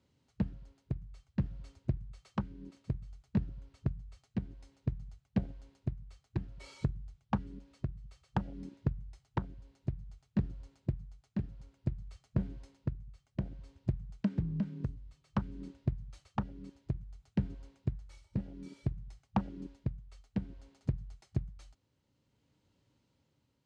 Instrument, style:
drum kit, dance